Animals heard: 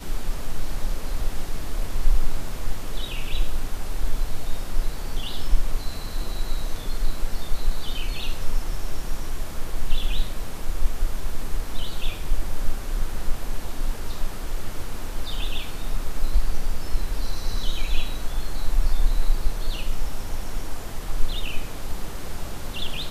Black-throated Blue Warbler, Red-eyed Vireo, Winter Wren